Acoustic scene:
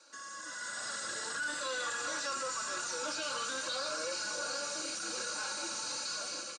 restaurant